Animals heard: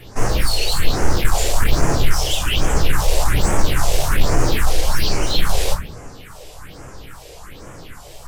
Red-eyed Vireo